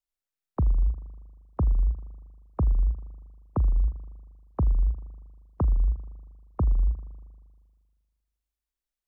Deep Kick Solo-120.bpm
Tags: deep bass drum 120 120bpm loop beats rhythm
My Music
rhythm, 120bpm, deep, loop, 120, drum, beats, bass